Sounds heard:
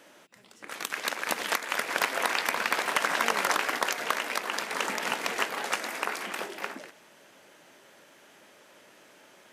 applause, human group actions